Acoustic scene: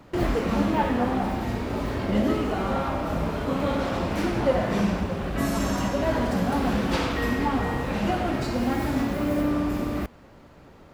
cafe